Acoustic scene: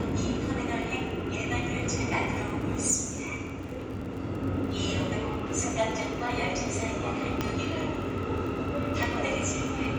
subway station